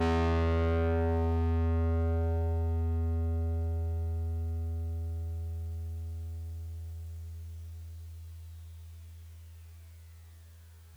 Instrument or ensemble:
fm piano